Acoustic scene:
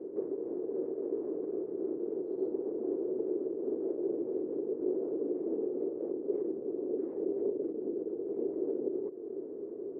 bus